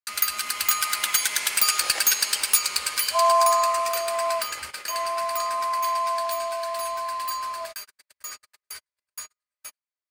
"Talking Silver Rail Express" toy train circa 1991 recorded with Blue Snowflake USB microphone and MacBook using Audacity. Length is about 1 minute.